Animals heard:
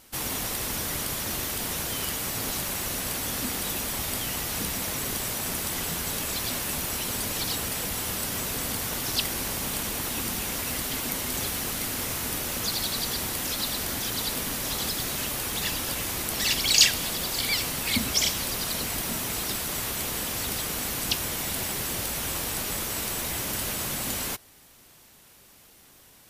White-browed Sparrow-Weaver